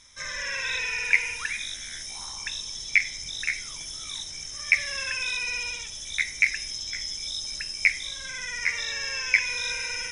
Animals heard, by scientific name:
Leptodactylus fuscus, Leptodactylus podicipinus, Physalaemus albonotatus, Pithecopus azureus